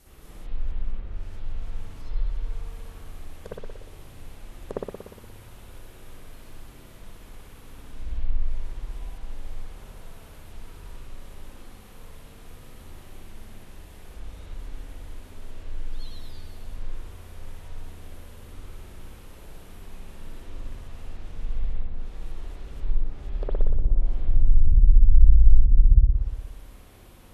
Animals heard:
Eurasian Skylark, Hawaii Amakihi